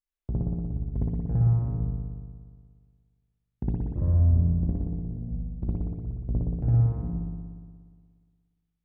jazz, music, jazzy